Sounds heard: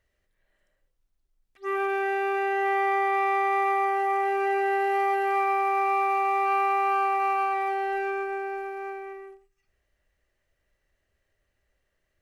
wind instrument and woodwind instrument, musical instrument, music